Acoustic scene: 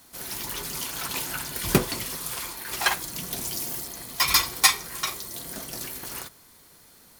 kitchen